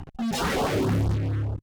Like the cheerommmm, but longer and not as much contrast. I then removed the unbelievable noise to see what I ended up with. After that, I cut out the parts that sort of sounded cool and these are some of the ones I am willing to let everyone have.
alien, computer-generated, irregularly, short, stab, weird